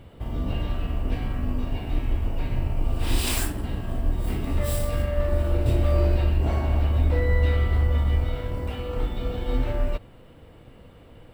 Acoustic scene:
elevator